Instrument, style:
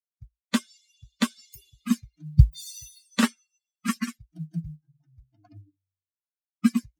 drum kit, rock